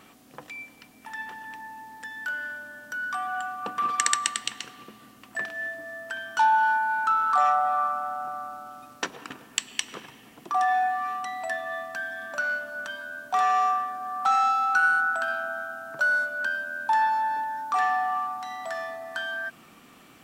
This is a recording of a 1960 windup fisher-price fake TV toy that played London bridges and row row your boat. I think I recorded it with a 1960 shure condenser mic. One of those old timey radio looking things.
childrens, song, kids, toy, windup